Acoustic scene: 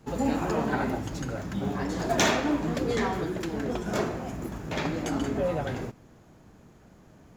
restaurant